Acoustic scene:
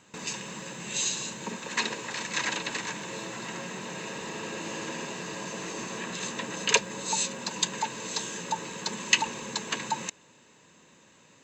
car